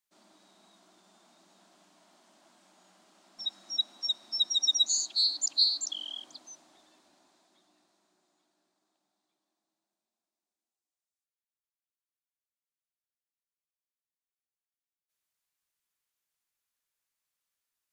One of my favorite bird songs, the Song Sparrow. I recorded this proud guy in a stand of cattails near a small lake.
Recorder: Zoom H4-N
Microphone: Rode NTG-2
nature, field, song-sparrow, forest, woods, field-recording